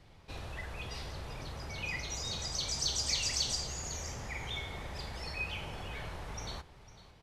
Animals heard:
Eastern Towhee, Gray Catbird, Ovenbird